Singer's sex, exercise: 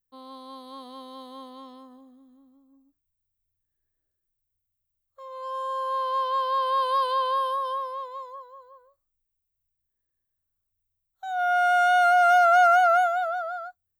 female, long tones